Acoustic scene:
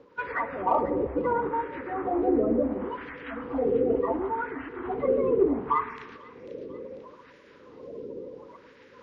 bus